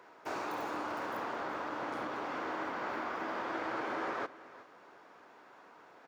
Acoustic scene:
street